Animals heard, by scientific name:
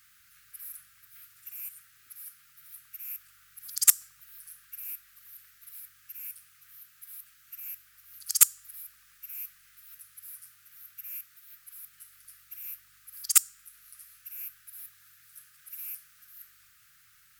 Parasteropleurus perezii